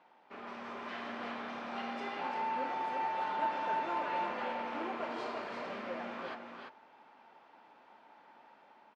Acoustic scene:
cafe